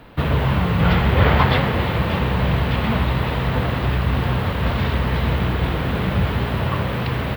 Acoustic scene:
residential area